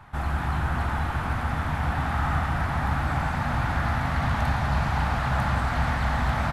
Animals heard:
Blue Jay